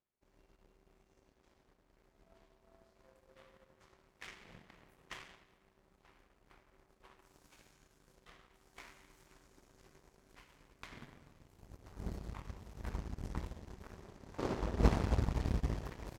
subway tunnel train pass overhead short +drilling, people walk by NYC, USA
NYC, USA, by, drilling, overhead, pass, people, short, subway, train, tunnel, walk